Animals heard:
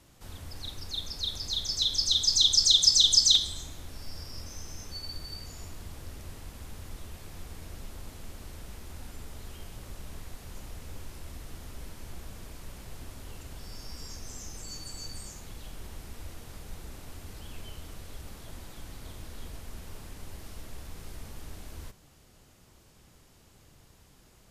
Black-throated Green Warbler, Blackburnian Warbler, Ovenbird, Red-eyed Vireo